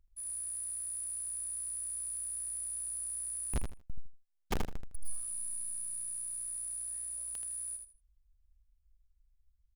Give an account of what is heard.
Mic unplug interference
Accidental unplug of mic during recording (i think - don't really remember the situation).
abstract, cool, digital, electric, electronic, freaky, glitch, Interference, mic, microphone, noise, sci-fi, soundeffect, spooky